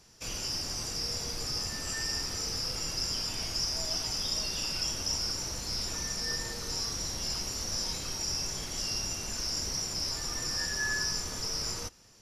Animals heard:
Buff-throated Saltator, Striped Cuckoo, Thrush-like Wren, Undulated Tinamou, White-lored Tyrannulet, White-winged Becard, unidentified bird